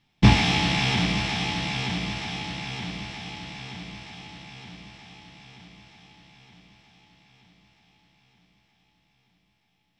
Guitar intune 2
Drum, Creative, Snare, Stab, Acoustic, Kick, Microphone, Sample, EDM, Loop, Electric, Bass, Drums, 4x4-Records, Instrument, test, Off-Shot-Records, Guitar, Music